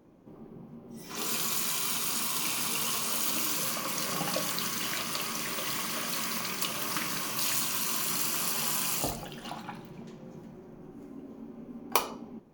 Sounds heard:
light switch, running water